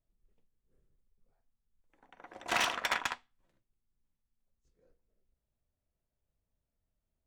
FX Blocks Topple 02
With an assist from my daughter, a toppling tower of wooden blocks.